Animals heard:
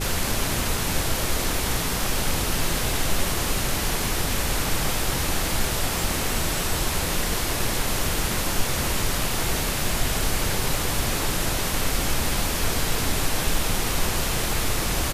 Golden-crowned Kinglet